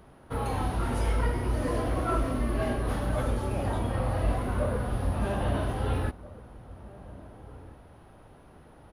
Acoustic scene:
cafe